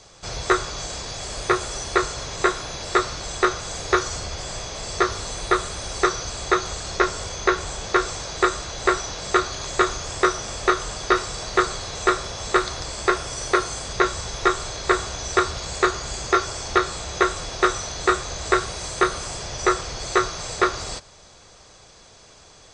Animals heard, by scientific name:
Boana faber